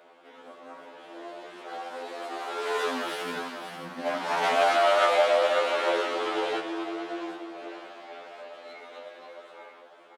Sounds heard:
accelerating and revving and vroom, engine